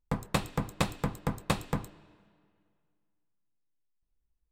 Run loop
Drums, Electronic, Sampling